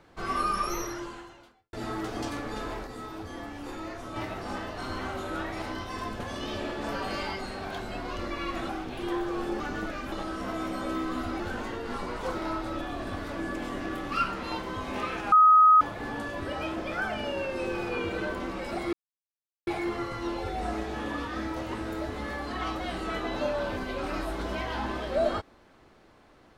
Merry Go Round
Ambient sounds around the Merry-Go-Round in Griffith Park, Los Angeles, California. Children playing with the sound of the carousel in the distance. Recorded using a Sony PCM-D50 using the built-in microphones and a wind screen.
Band-Machine, Barrel-Organ, Calliope, Carousel, Field-Recording, Griffith-Park, Merry-Go-Round, Organ, Stereo